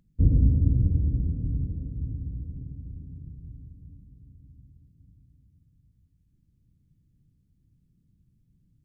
Epic Cinematic Bass Boom. Created from Logic Samples, finished with Echo and Reverb, Sub Bass and some EQ.